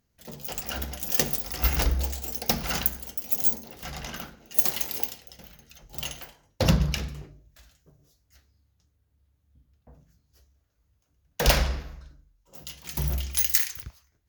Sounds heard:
door open close, keychain